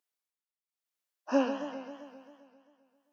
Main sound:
sigh